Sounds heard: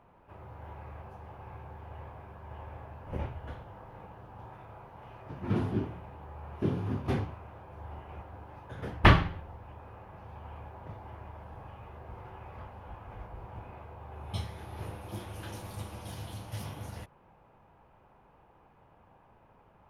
footsteps, microwave, running water